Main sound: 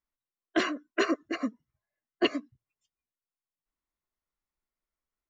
cough